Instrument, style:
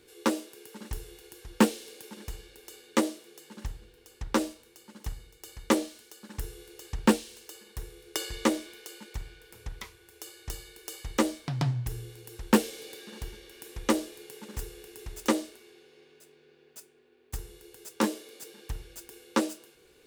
drum kit, rock